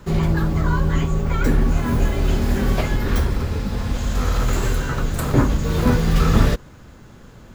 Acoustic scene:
bus